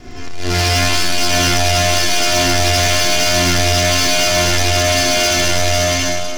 Electric Wave Noise 01
8bit, computer, cool, effect, electricity, old, original, retro, sample, school, sound, tune, wave, woosh